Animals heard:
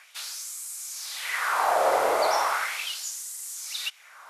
Gray Catbird